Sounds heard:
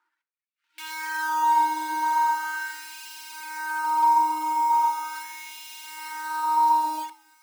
wind instrument and woodwind instrument, musical instrument, music